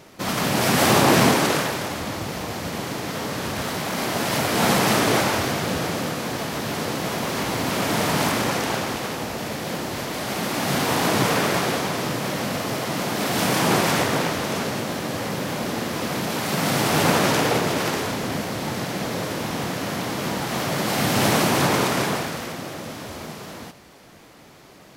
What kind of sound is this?
La Rubina's beach with surge, near of Castelló d'Empúries in Catalonia.
Zoom H2
field-recording, beach, nature